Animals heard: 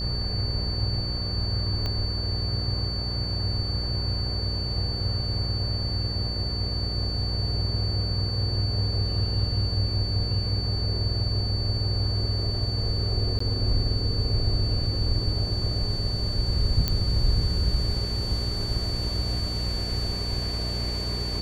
unidentified bird